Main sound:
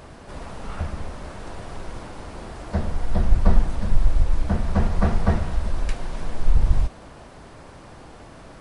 hammer